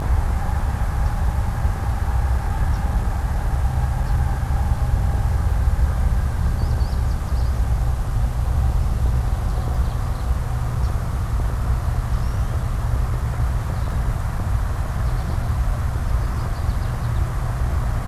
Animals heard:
Yellow Warbler